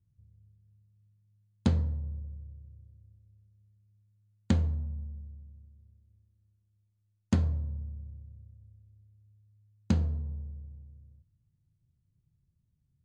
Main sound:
drums